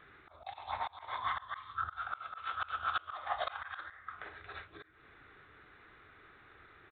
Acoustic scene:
restroom